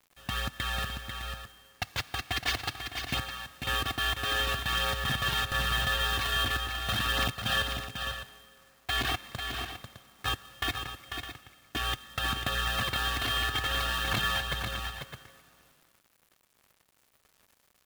Playing with Guitar Cord
The sound produced from a guitar amplifier by touching the tip of the input cord to various parts of the guitar. This had moderate reverb and chorus effects on.
amplifier, guitar-amplifier